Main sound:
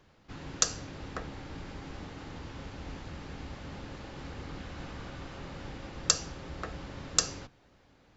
valve